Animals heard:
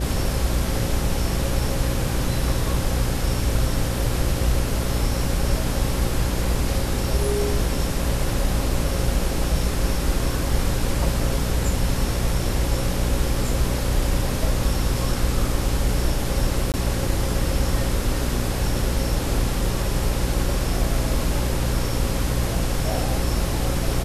White-tipped Dove